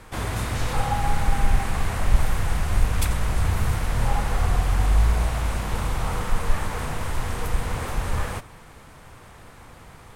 Suburb fall day near road
Sounds captured from a fall day in a suburb. Light traffic nearby. You can hear leaves falling from the trees and hitting the ground.
suburb, fall, light, traffic, day, ambiance